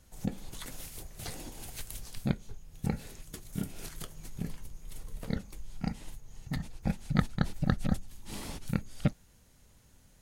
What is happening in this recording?
Stereo Recording of Pig Breathing Close-up with Zoom H4N's own In-Built Microphone.